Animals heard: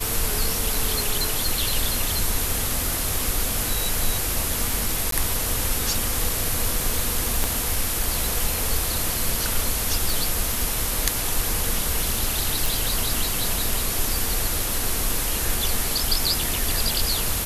Eurasian Skylark, Hawaii Amakihi, House Finch, Warbling White-eye